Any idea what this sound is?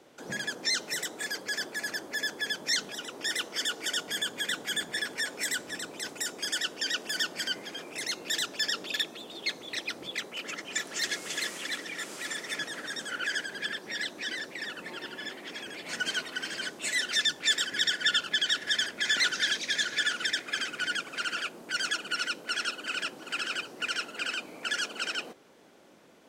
screeching from nestlings of Great Spotted Woodpecker (Dendrocopos major) in their nest - a hole 3 m above ground level in a living Pinus canariensis tree. At about 1 min one parent arrives and screechings become louder and more nervous. PCM M10 internal mics. Recorded at Llanos de la Pez, Gran Canaria